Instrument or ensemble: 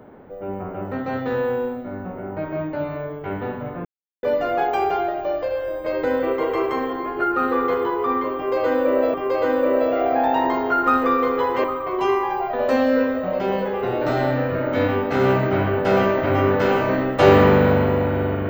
solo piano